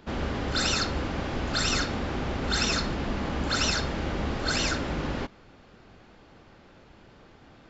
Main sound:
slide rail